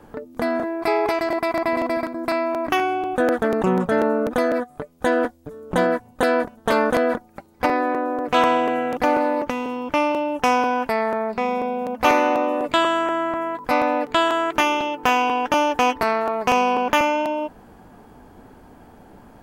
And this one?
My dad playing the guitar.
A while back, Yoshitoshi was having a remix contest for Sultan featuring Zara Taylor - "No Why", and for my submission I wanted to try adding a live interpretation/cover of the guitar loop.
So I asked my dad but he got way too carried away in all kinds of directions I didn't want to take.
But this might be useful to someone.
folk, guitar, session